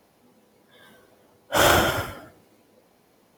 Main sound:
sigh